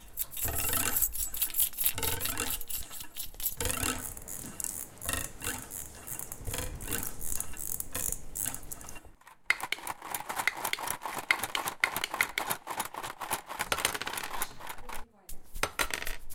SoundScape JPPT6 ClassFinlandSounds
Portugal, soundscape, 6th-grade, Joao-Paulo-II